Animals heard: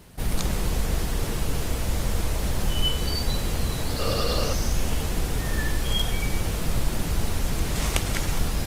Black-throated Blue Warbler, Hermit Thrush